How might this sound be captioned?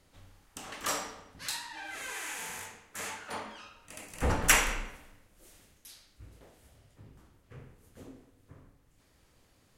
WOOD DOOR 1
closed, door, open, slam